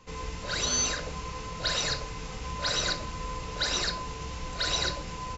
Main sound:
slide rail